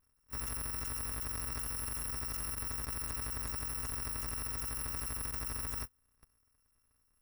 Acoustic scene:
car